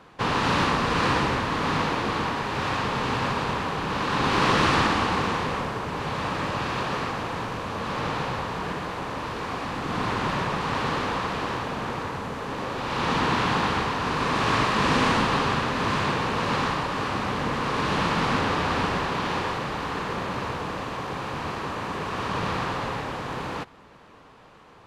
A stormy wind recorded in Scotland.
gusts, storm, wilderness, howling, strong, gale